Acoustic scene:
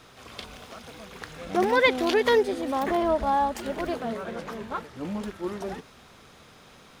park